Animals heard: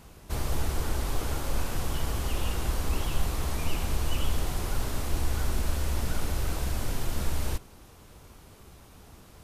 American Crow, Scarlet Tanager